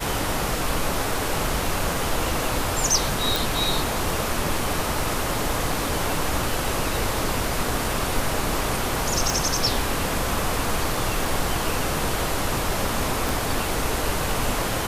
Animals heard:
Mountain Chickadee